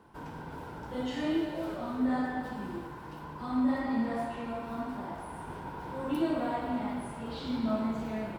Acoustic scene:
subway station